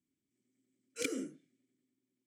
Patrick's Grunt
grunt, sound, patrick